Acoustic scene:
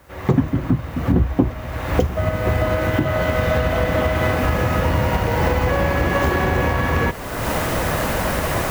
car